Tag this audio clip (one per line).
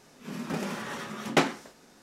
chair
furniture
squeaky
tiled
wood